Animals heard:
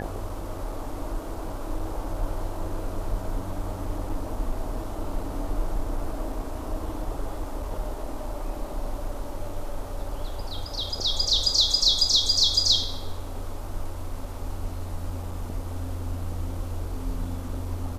Ovenbird